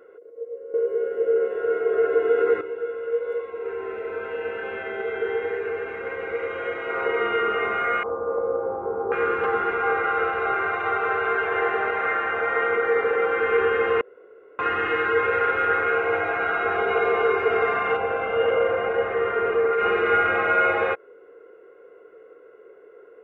Made by carefully abusing layered piano samples in Audition.